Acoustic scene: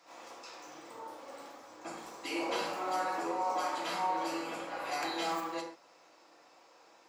crowded indoor